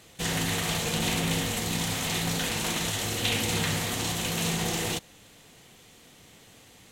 FX SaSc Heavy Water Splashes Canalisation Manhole Cover Splashing Far
Heavy Water Splashes Canalisation Manhole Cover Splashing Far
Canalisation, Cover, Far, Heavy, Manhole, Splashes, Splashing, Water